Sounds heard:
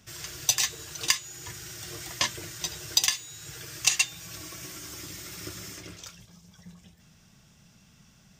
cutlery dishes, running water